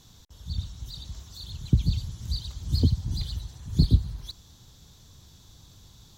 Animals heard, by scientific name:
Neotibicen tibicen